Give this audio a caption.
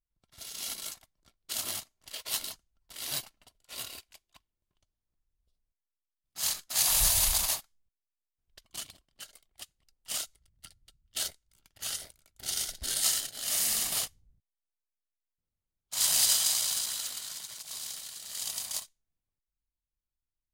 Tin Toys: helicopter normal functioning
This is the recording of little helicopter wind-up tin toy.
This is the sound the little helicopter tin toy emits in normal functioning.
Metal and spring noises.
metallic, spring, toy, metal, tin